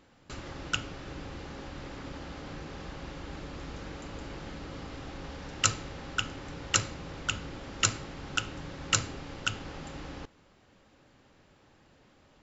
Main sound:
valve